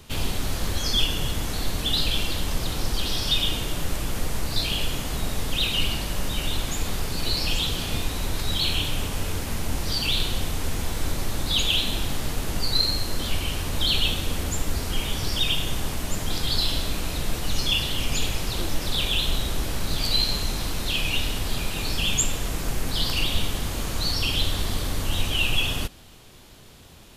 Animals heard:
Eastern Wood pewee, Ovenbird, Red-eyed Vireo